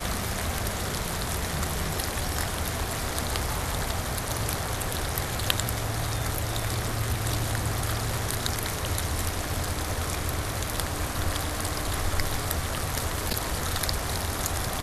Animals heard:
Blue Jay